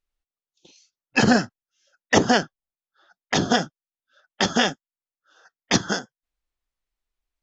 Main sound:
cough